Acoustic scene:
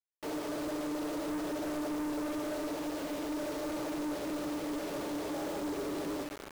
subway